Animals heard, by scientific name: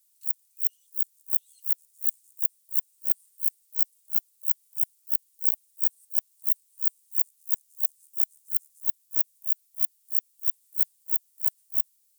Metrioptera saussuriana